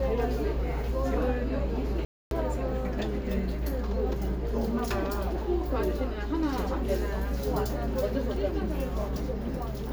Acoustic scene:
crowded indoor